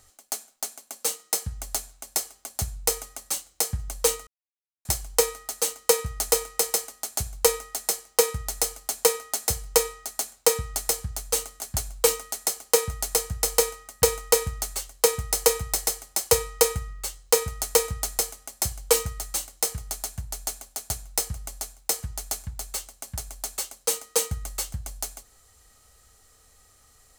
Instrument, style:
drum kit, afrocuban